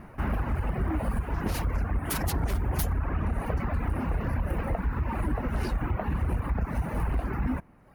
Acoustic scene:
residential area